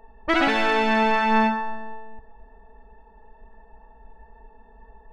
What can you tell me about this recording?
Small fanfare created in Ableton, if you need a song that plays when your character gets a cool item or completes a mission
item, fanfare, mission, trumpets